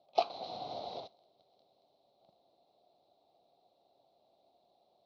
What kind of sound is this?
Sound of a matchstick being lighted on fire.
perfect, match, matchstick